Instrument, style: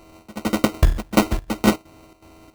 drum kit, jazz